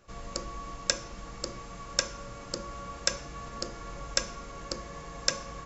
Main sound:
valve